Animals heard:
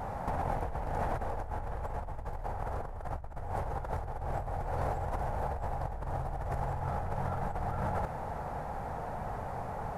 American Crow